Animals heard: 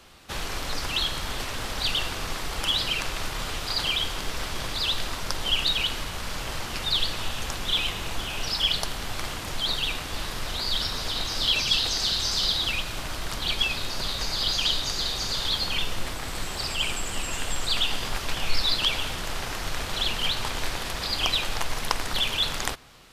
Black-and-white Warbler, Ovenbird, Red-eyed Vireo, Scarlet Tanager